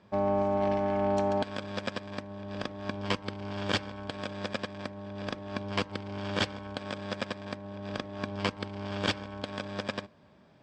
Sound of an old radio
crackle, old, radio